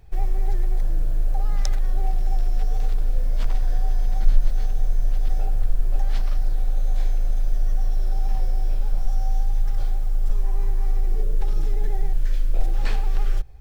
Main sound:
mosquito